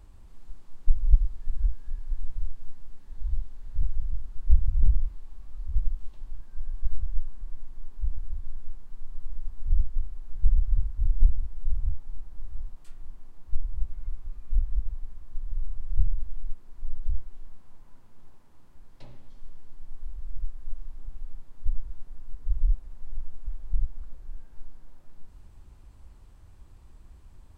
The Great Outdoors of Kortepohja
I spend much of my time in the lovely Kortepohja. At times I enjoy sitting on a bench and just listening to the sounds of silence, nature, and the wonderful residents of the area.
voices, field-recording, birds